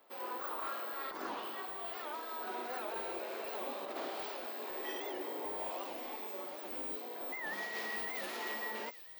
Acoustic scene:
cafe